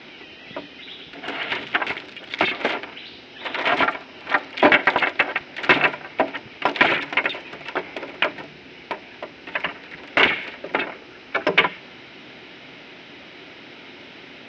This was recorded using Zoom H6 XY configured microphones with 90-degree directionality on both sides of the microphones. No camera stand nor microphone stand is attached to it.
It was recorded in a rural villa in Pahang (Malaysia), sort of on top of the mountain and away from the busy roads.